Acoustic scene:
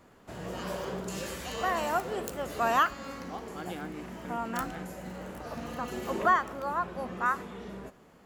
cafe